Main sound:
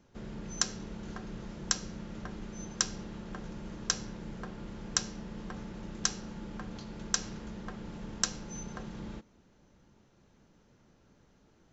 valve